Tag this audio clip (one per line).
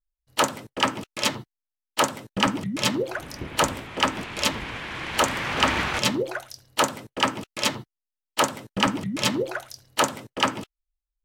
door
150bpm
door-handle
simple
bubble
buzz
rhythm
Joana
loop
fridge
4bars
refrigerator
buzzing
bubbling
seamless-loop
rhythmic
loopable
Continuum-4